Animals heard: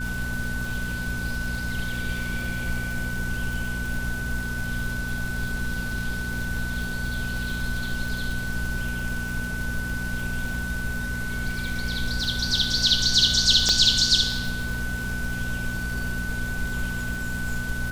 Black-and-white Warbler, Mourning Warbler, Ovenbird